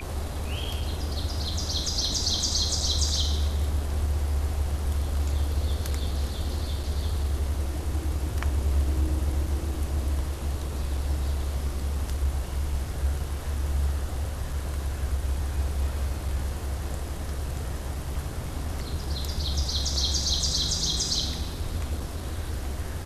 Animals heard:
Great Crested Flycatcher, Ovenbird